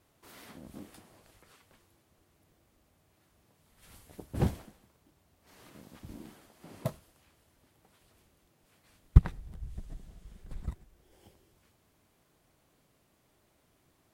Body Fall Drop Sit Down on Sofa Bed
Falling Landing Body Hit Fall Soft